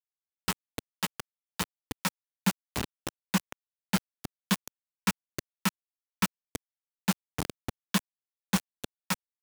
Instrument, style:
drum kit, neworleans